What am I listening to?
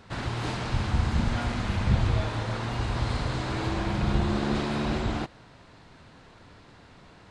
georgia kingsland gas
Getting gas just inside Georgia recorded with DS-40 and edited in Wavosaur.